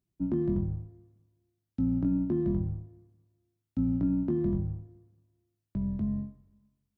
Mystery Book
A Mystery Type Sound
dark, mystical, thinking